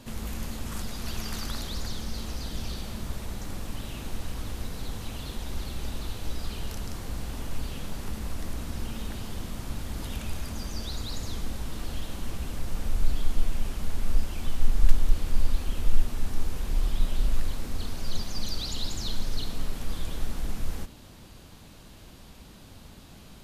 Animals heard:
Chestnut-sided Warbler, Ovenbird, Red-eyed Vireo